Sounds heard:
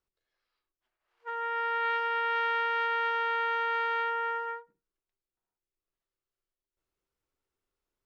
trumpet, brass instrument, musical instrument, music